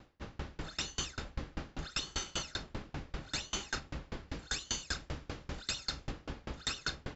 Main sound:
slide rail